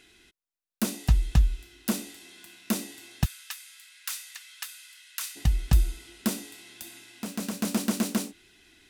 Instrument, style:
drum kit, rock